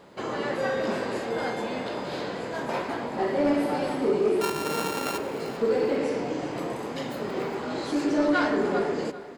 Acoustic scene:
crowded indoor